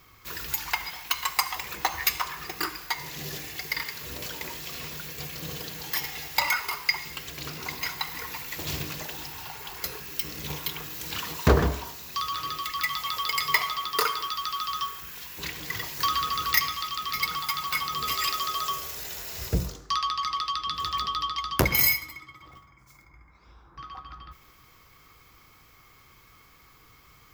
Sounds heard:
cutlery dishes, phone ringing, running water